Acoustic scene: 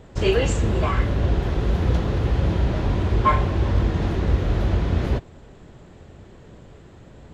subway